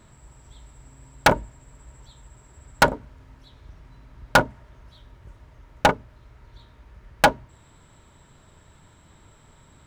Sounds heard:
hammer, tools